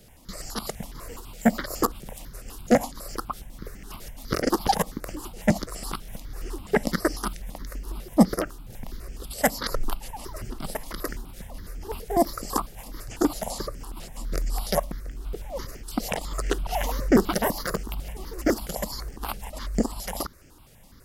bunny right ear
Bunny has his right ear stroked and purrs.
gurgle, purr, rabbit, snuffles, wheeze